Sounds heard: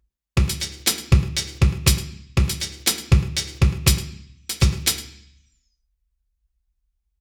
bass drum, drum kit, percussion, musical instrument, music, drum